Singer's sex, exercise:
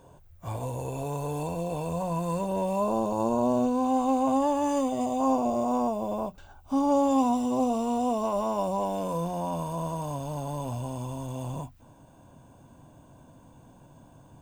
male, scales